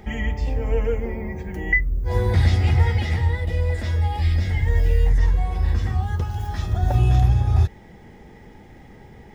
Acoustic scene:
car